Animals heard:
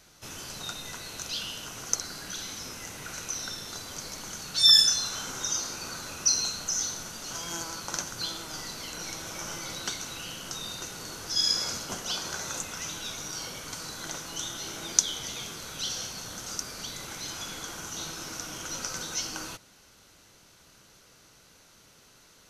Apapane, Hawaii Creeper, Iiwi, Warbling White-eye